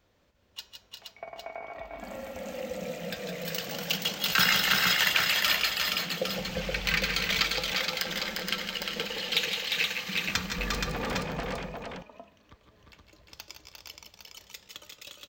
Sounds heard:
cutlery dishes, running water